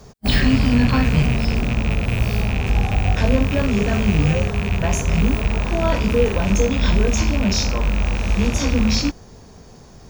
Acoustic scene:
bus